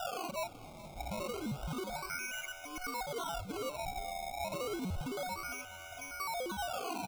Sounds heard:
wind instrument and woodwind instrument, musical instrument, music